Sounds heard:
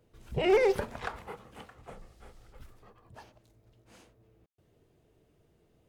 dog, domestic animals and pets, animal